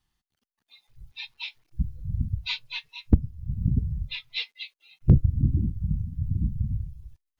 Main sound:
sniff